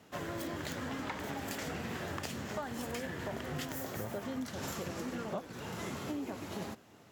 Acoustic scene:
crowded indoor